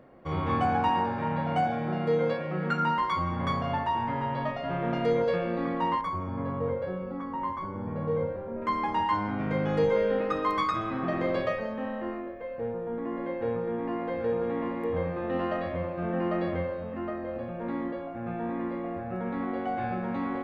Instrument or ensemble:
solo piano